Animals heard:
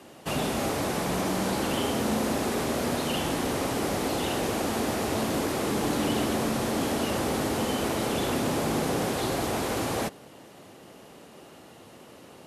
Red-eyed Vireo